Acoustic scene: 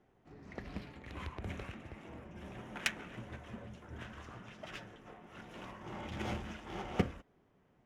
kitchen